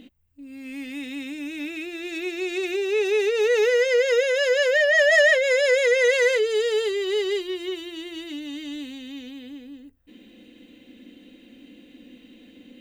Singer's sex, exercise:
female, scales